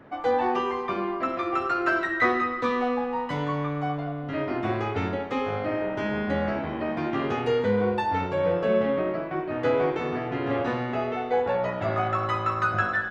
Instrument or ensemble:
solo piano